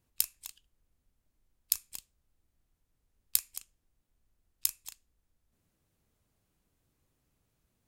13FMokroluskyT stipani listku
chatter, ticket, boat